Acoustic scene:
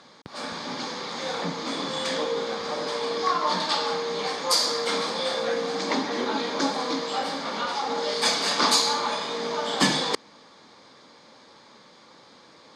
cafe